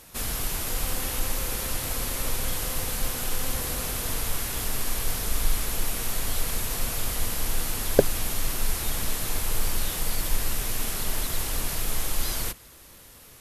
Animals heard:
Eurasian Skylark, Hawaii Amakihi